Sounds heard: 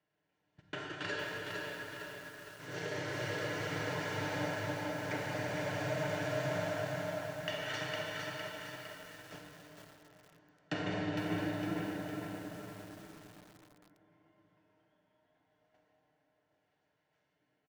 cutlery dishes, footsteps, phone ringing, running water